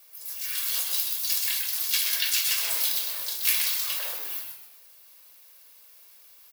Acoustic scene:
restroom